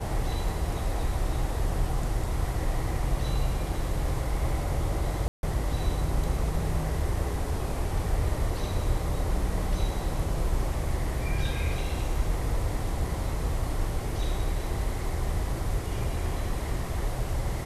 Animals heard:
American Robin, Wood Thrush